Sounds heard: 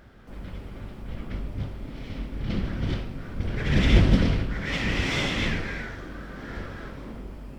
wind